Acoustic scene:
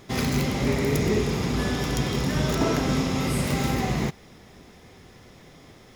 cafe